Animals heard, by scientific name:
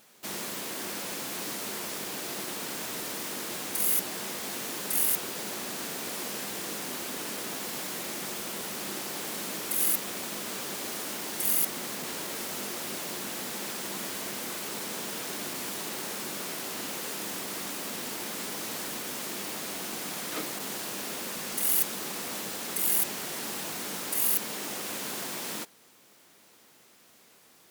Rhacocleis germanica